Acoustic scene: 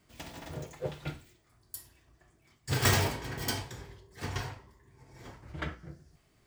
kitchen